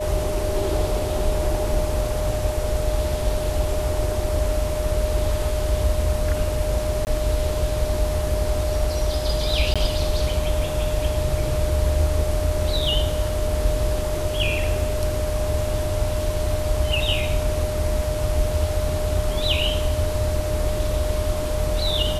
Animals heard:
Great Crested Flycatcher, Northern Waterthrush, Yellow-throated Vireo